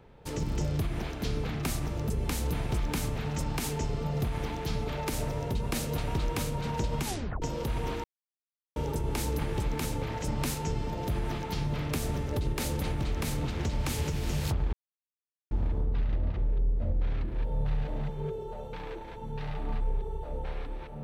Epic, hybrid, dramatic, action soundtrack I made using samples in Fl studio. Very different track from me, I hope you like it.